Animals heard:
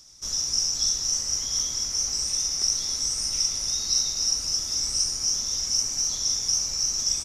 Gray Antwren, Piratic Flycatcher, Pygmy Antwren, unidentified bird